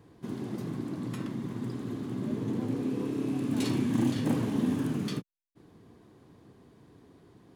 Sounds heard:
motorcycle, motor vehicle (road), vehicle